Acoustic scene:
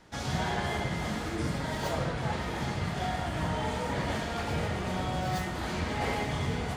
restaurant